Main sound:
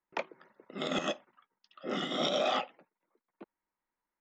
throat clearing